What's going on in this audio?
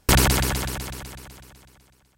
TX81z FX 01
A noisy video-game type hit sound. Created with a Yamaha TX81z FM tone generator.